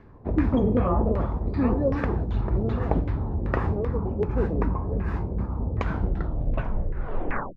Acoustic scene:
park